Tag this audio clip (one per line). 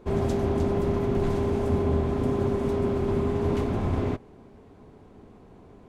bus
field-recording
transportation